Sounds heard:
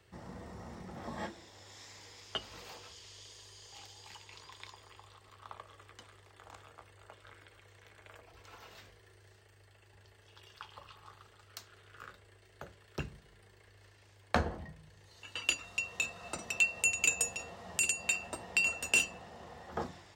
cutlery dishes, running water